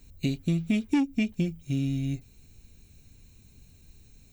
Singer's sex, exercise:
male, arpeggios